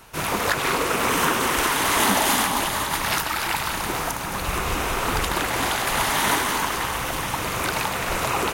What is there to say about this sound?
Ocean Philippines, calm waves, Cebub
little, waves, philippines, ocean, sea, calm, cebu